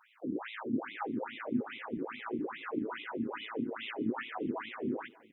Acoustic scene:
park